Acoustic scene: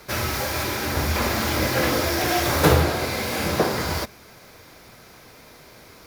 restroom